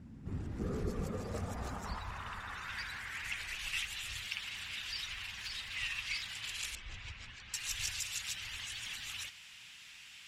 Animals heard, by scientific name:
Pseudochorthippus parallelus